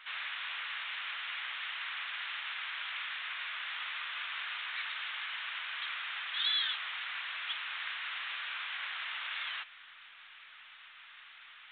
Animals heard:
Hawaii Amakihi